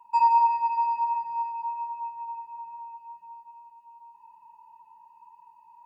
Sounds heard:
bell